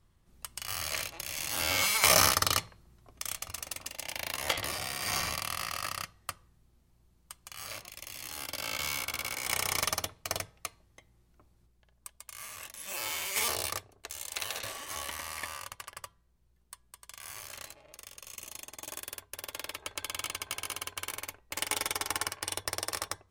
Squeaky Chair 01A
Close-mic of a super squeaky office chair. This version is medium to slow creaks.
Earthworks TC25 > Marantz PMD661
creak, groan, popping, pops, snap, squeak